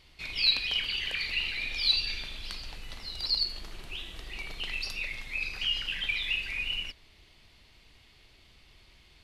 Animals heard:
Hawaii Creeper, Red-billed Leiothrix, Warbling White-eye